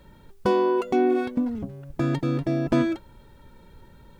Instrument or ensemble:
acoustic guitar